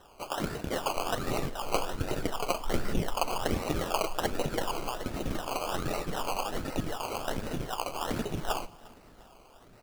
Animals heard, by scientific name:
Dendropsophus nahdereri, Scinax perereca, Sphaenorhynchus surdus